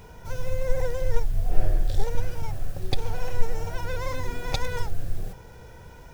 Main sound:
mosquito